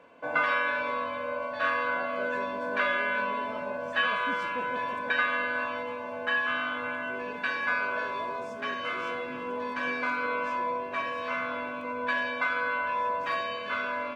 Church Prizren Kosovo
churchbells, Fieldrecording, Outside, village